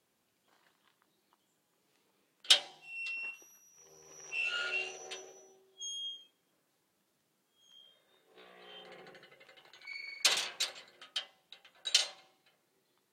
metal gate - rattle handle, swing, clang
A metal gate opening and closing. The handle rattles and the gate creaks as it swings open and then shut. It clangs shut and the handle is returned to its position.
Recorded at Wallington (National Trust property), near Rothbury, Northumberland, UK, on iPhone as video.
metal, rattle, open, swing, garden, close